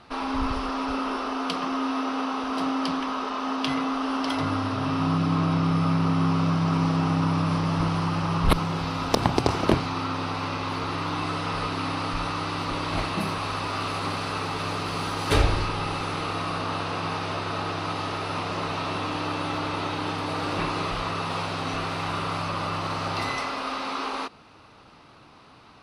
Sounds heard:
microwave, running water, vacuum cleaner